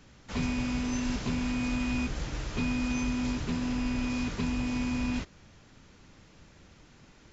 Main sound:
slide rail